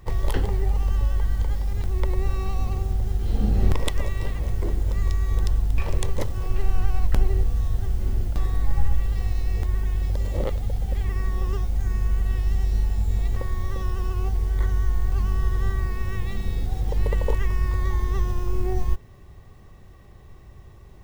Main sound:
mosquito